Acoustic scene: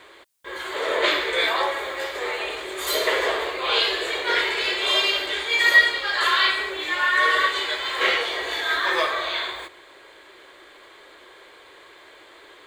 crowded indoor